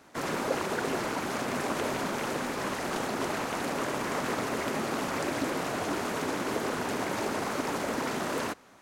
above chocolate falls
On the side of Mount St. Helens there is a small river that only flows in the afternoon once the sun melts snow from a glacier. The water is usually brown and goes over a falls known as Chocolate falls.
Recorded with a pair of AT4021 mics into a modified Marantz PMD661.
nature, flow, relaxing, field-recording, creek, loop, liquid, river, ambience, water, outside, stream, geotagged